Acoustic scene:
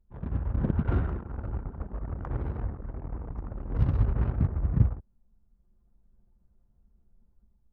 residential area